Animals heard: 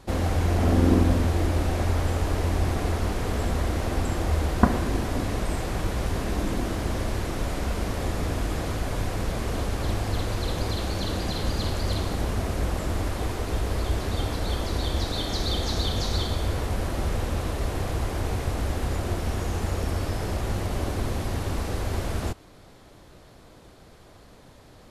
Ovenbird